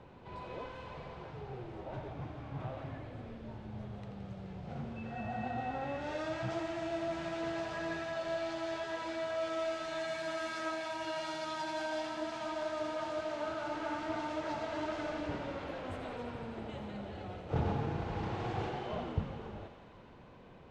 F1 BR 07 InBox Explota 1
Formula1 Brazil 2007 Race.
In-Box and Exploding engine.
Recorded at Grandstand B.Zoom4, lowgain
accelerating, car, engine, explosion, f1, field-recording, gear, h4, racing, revving, vroom, zoom